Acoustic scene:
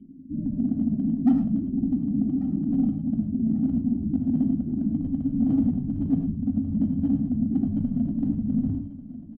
bus